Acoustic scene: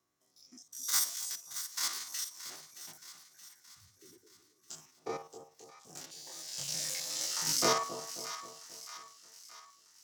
kitchen